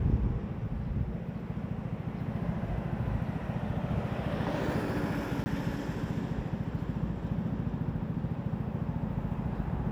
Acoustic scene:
street